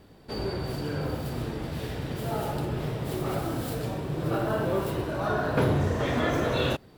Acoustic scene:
subway station